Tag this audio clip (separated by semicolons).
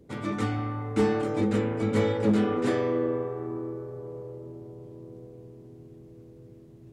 strings; strumming; Guitar